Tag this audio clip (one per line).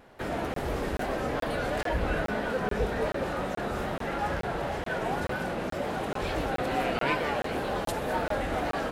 percussive
street
conversation
city
ambient
spanish
madrid
walking
voice